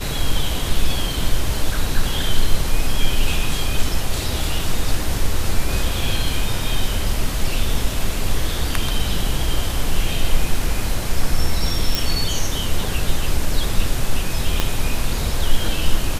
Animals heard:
Black-throated Green Warbler, Blue Jay, Red-eyed Vireo, Tufted Titmouse, Winter Wren